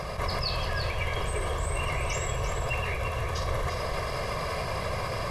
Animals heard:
Gray Catbird